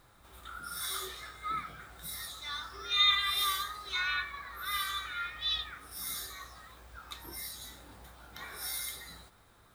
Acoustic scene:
residential area